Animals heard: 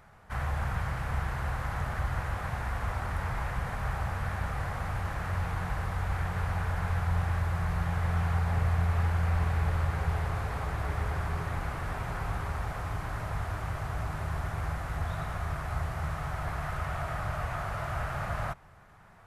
Eastern Towhee